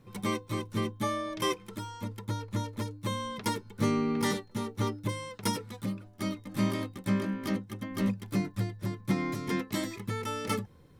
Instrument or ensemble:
acoustic guitar